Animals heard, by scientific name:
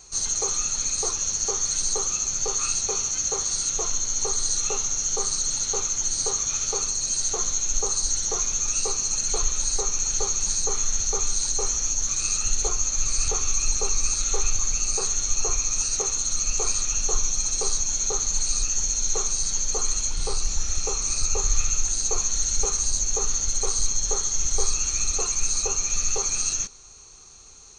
Boana albomarginata, Boana faber